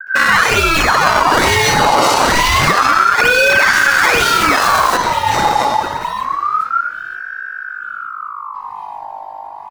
Metal Chaos Dry
chaos, dry, metal